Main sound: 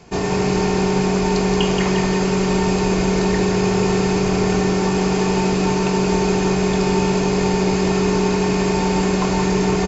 pump